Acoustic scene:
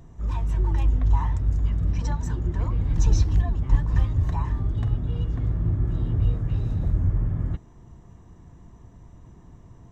car